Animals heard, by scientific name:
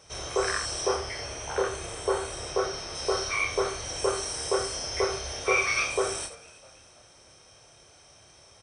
Boana albomarginata, Boana faber, Dendropsophus elegans, Phyllomedusa distincta